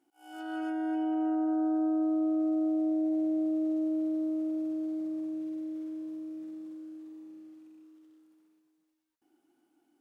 this happened while stretching a recorded sound.